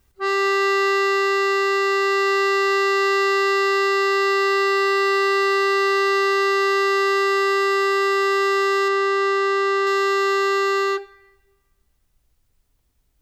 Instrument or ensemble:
accordion